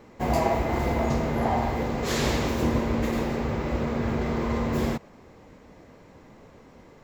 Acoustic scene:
subway station